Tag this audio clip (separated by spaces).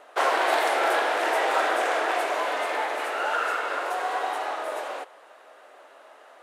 audience big cheer cheering concert crowd entertainment event games hall loud people sports stadium